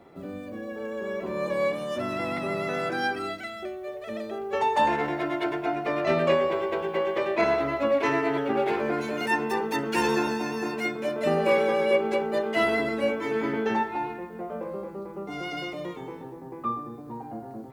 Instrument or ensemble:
accompanied violin